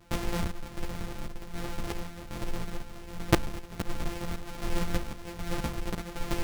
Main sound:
mosquito